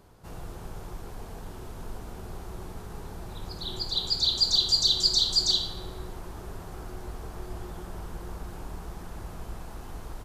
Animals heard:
Ovenbird